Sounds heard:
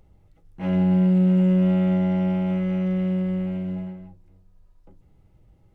bowed string instrument, musical instrument, music